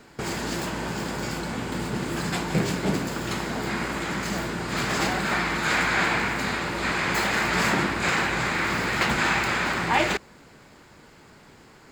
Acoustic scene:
cafe